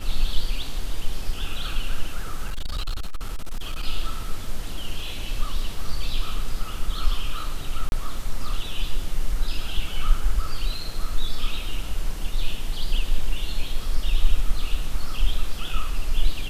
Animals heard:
American Crow, Ovenbird, Red-eyed Vireo